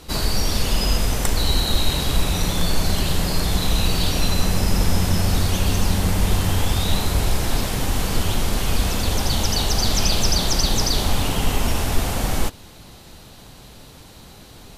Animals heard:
Chestnut-sided Warbler, Eastern Wood pewee, Ovenbird, Red-eyed Vireo, Winter Wren